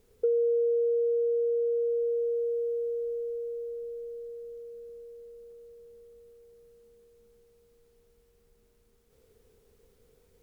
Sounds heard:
mallet percussion, percussion, musical instrument, music